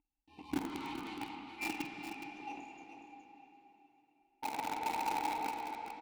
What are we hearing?
Noise reduction-like timbre with an initial attack and heavily processed decay tail before two further echoes. A further processed version of "Single Hit 1"